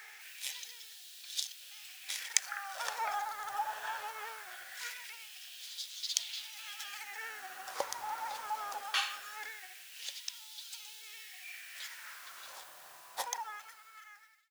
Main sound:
mosquito